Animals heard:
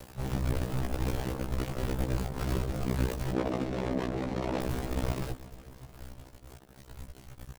Hermit Thrush